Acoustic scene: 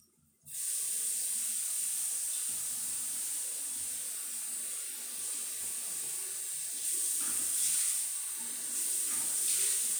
restroom